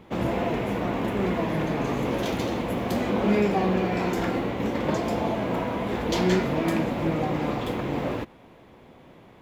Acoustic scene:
cafe